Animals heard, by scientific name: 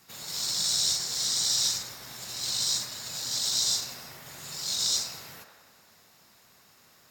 Neotibicen robinsonianus